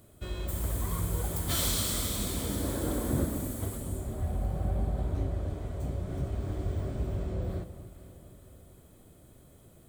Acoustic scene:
bus